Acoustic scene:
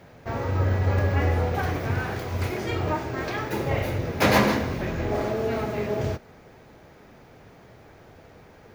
cafe